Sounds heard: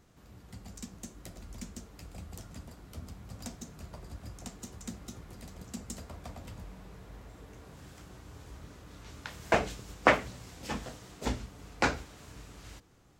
footsteps, keyboard typing